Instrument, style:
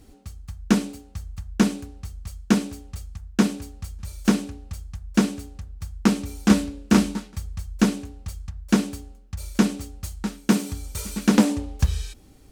drum kit, rock